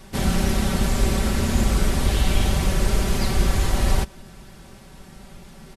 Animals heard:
Red-eyed Vireo